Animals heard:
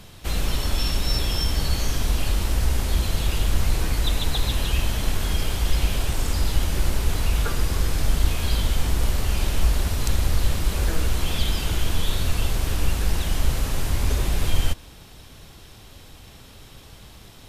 American Goldfinch, Black-throated Green Warbler, Blue Jay, Red-eyed Vireo, Scarlet Tanager